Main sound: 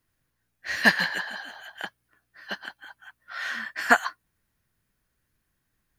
laughter